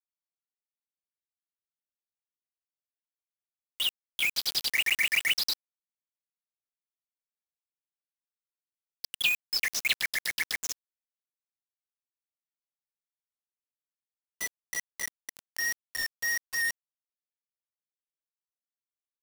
Nightingale in full song. Recorded on the morning of the 6th May 2017. Some wind noise. The recording was made at Wrabness in Essex. The recorder is an Olympus LS-14 with a Sennheiser MKE300 microphone on a tripod. Though I use Audacity for editing, this recording has not been altered.